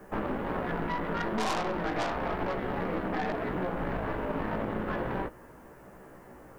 London Underground, Arriving, A
Raw audio of a London Underground train arriving on the Bakerloo line at London Waterloo. The classic "Mind the Gap" can also be heard. Taken around 1:15PM on the weekend, so very crowded (though, you'd be hard pressed to find a time when it isn't crowded!)
An example of how you might credit is by putting this in the description/credits:
The sound was recorded using a "H1 Zoom recorder" on 9th September 2017.
announcement, Arriivng, arriving, bakerloo, gap, london, mind, subway, The, train, tube, underground